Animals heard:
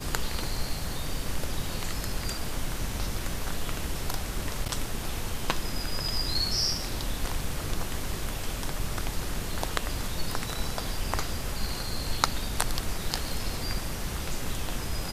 Black-throated Green Warbler, Red-eyed Vireo, Winter Wren